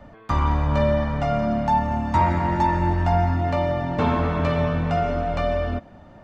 Eerie Piano Intro & Buildup
A little intro I composed in FL Studio with various tuned VST's.
65 BPM.
buildup, creepy, custom, eerie, intro, melodic, moody, mystical, piano, scary, sound, spooky